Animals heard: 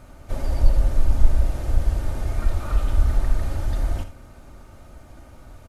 Canada Goose, Red-winged Blackbird